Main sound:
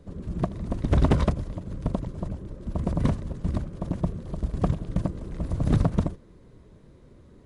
bicycle